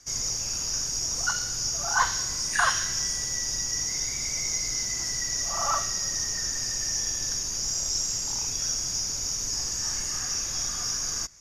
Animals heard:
Buff-breasted Wren, Mealy Parrot, Rufous-fronted Antthrush, Thrush-like Wren, White-rumped Sirystes